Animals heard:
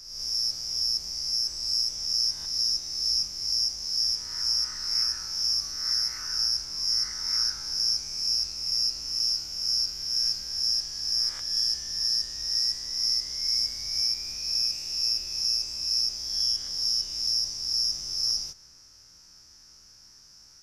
Cinnamon-rumped Foliage-gleaner, Long-winged Antwren, Ringed Antpipit, Thrush-like Wren, unidentified bird